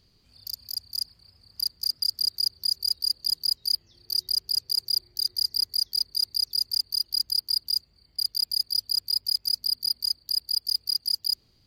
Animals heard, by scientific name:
Gryllus campestris